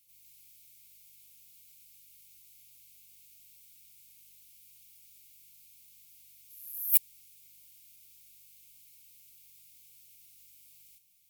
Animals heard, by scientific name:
Poecilimon affinis